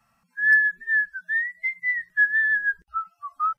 random whistle I WAS gonna use, but I used a different one.